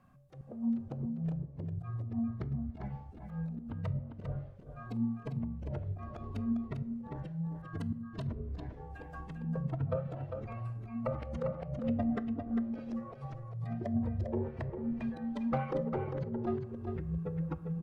Two Drum Improv 1 Jan 2019 2
A further re-working of the two-drum beat track.
beat, djembe, drum, groove, multitrack, rhythm